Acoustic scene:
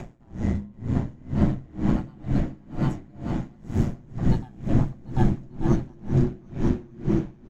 bus